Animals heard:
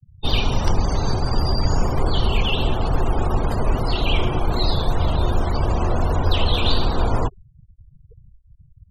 Black-throated Green Warbler, Red-eyed Vireo